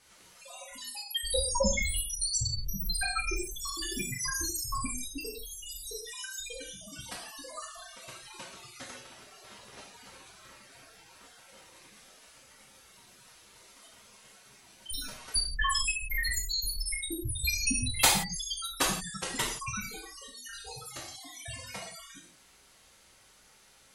Rocket Launcher Interference
Interference caused by a BGM-109 Tomahawk land attack missile launch.